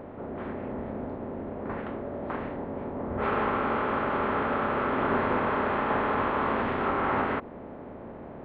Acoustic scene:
kitchen